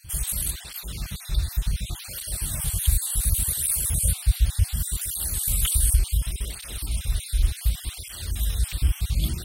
nature day sound 19.08.2018 17.27
I don't remember exactly where it was recorded, I think that somewhere in the country
ambiance, summer, nature, field-recording